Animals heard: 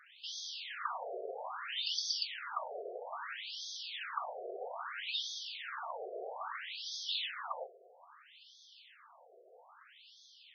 Black-throated Blue Warbler, Blackburnian Warbler, Red-eyed Vireo